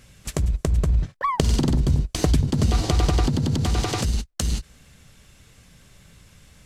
Drumloops and Noise Candy. For the Nose
rythms, drums, processed, experimental, extreme, sliced